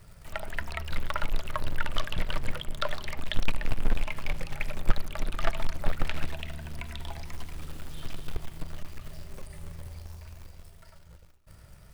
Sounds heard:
liquid